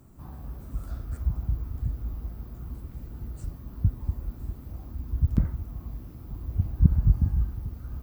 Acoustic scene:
residential area